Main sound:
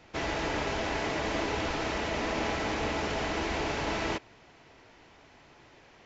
fan